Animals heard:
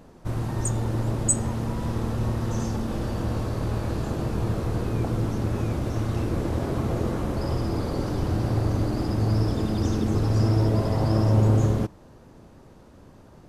Rufous-capped Warbler, Tropical Kingbird